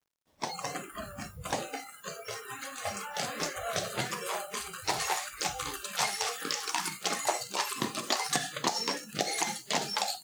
Clatter of hooves with carriage and people in a small paved street.
The horse is going from right to left.
carriage, clatter, horse